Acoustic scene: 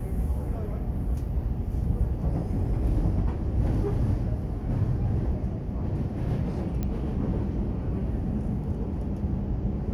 subway